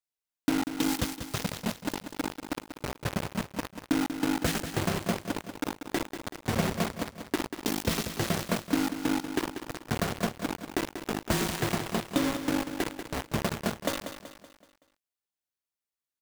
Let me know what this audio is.
Improvized engineered drumming
Well folx this is a rather free form drumloop with several parts in it. I hope you enjoy it. Created with Toontrack's EZ Drummer expansion Twisted kit.